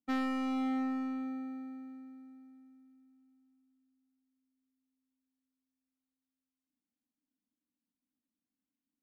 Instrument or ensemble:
fm piano